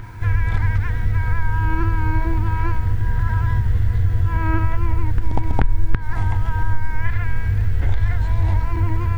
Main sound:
mosquito